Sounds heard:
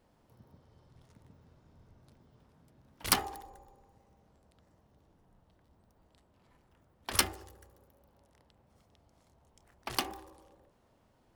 thump and thud, bicycle, vehicle